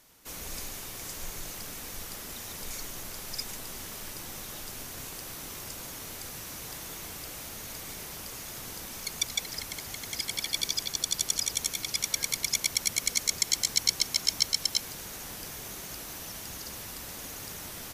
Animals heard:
Long-toed Lapwing